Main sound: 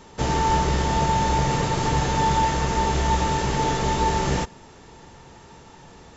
fan